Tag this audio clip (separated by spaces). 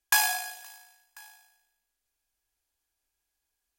electronic reaktor delayed mallet multisample